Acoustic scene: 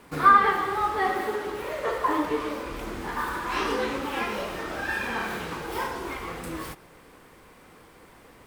crowded indoor